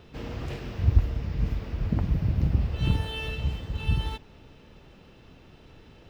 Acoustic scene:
residential area